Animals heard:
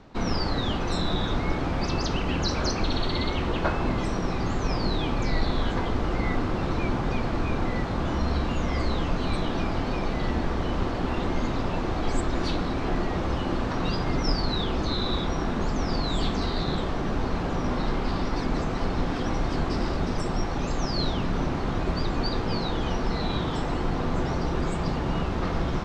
Rufous-collared Sparrow